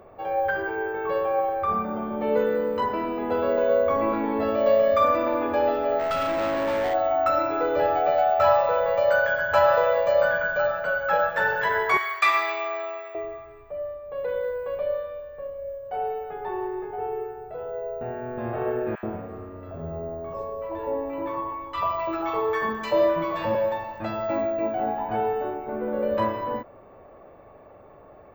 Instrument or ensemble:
solo piano